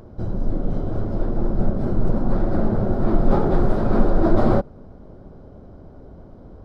London Underground Trains arriving, moving, announcement, stops 2013
field-recording, tube, underground, urban, ambience, london, ambiance, city, train